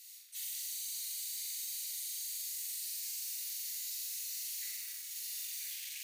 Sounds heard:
running water, toilet flushing